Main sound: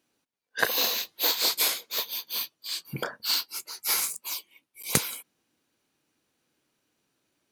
sniff